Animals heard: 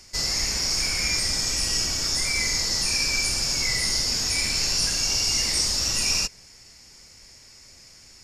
Black-faced Antthrush, Hauxwell's Thrush, Thrush-like Wren, unidentified bird